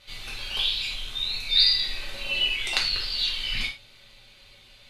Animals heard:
Apapane, Iiwi